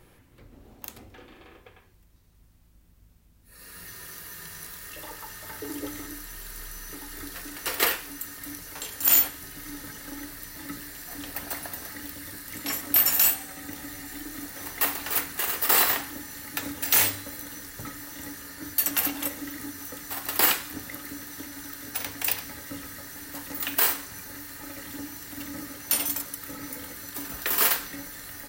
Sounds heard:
cutlery dishes, running water